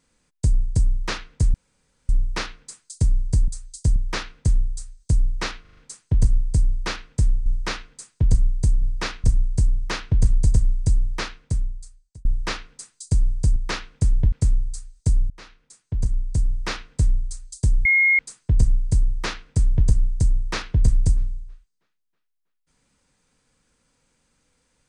Made on FL studio 10
samples taken from "Producers Kit" downloaded separately.
Written and Produced by: Lord Mastereo
Keep it chaste!
1love_NLW